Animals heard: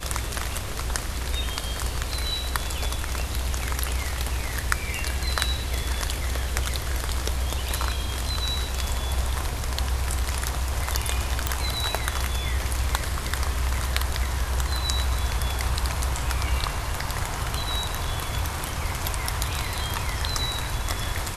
Black-capped Chickadee, Northern Cardinal, Wood Thrush